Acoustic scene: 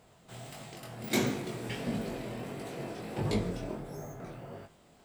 elevator